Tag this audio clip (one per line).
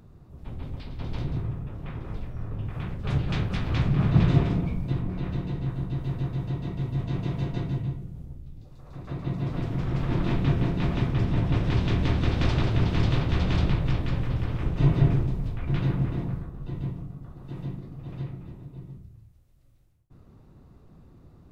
angry
danger
dangerous
device
horror
massive
mechanical
mechanism
quake
rumble
rumbling
scary
shake
shaking
slow
technological
waggle
wobble